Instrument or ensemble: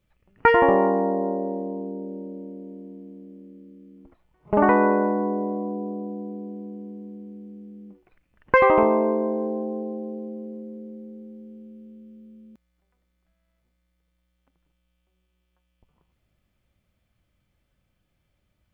electric guitar